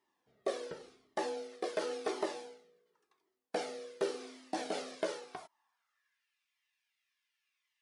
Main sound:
drums